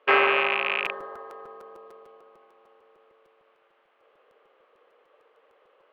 One of a pack of sounds, recorded in an abandoned industrial complex.
Recorded with a Zoom H2.
clean, percussion, percussive, city, industrial, high-quality, metallic, field-recording, metal